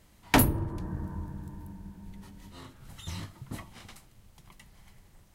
Attic Door Springs 4 (slammed)
The springs on this ceiling door were super metallic so I wanted to record them, sorry for any time I touch the mic!
zoom-h2n, springs, door, attic, resonant, wood, thump, foley, creak, metal, squeak, metallic, close